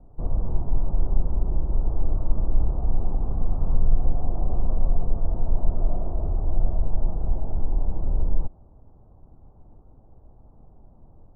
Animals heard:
Black-throated Green Warbler, Brown Creeper, Ovenbird, Red-eyed Vireo